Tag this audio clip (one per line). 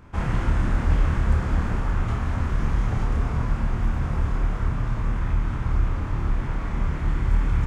boston
field-recording
mbta
stereo
subway
t
train